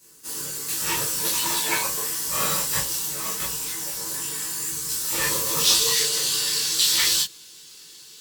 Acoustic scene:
restroom